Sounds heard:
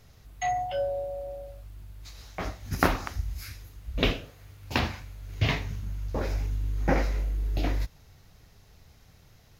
bell ringing, footsteps